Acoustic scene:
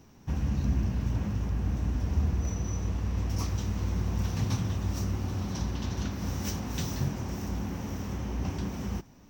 bus